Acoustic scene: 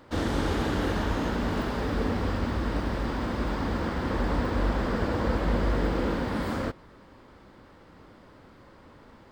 residential area